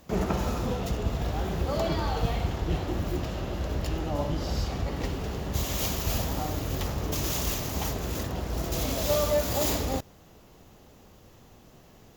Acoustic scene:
residential area